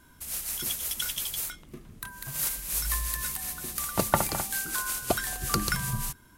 Soundscape GEMSEtoy David
After listening to mySounds from our partner school David made a selection to create a Soundscape